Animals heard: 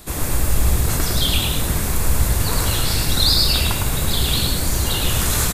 Red-eyed Vireo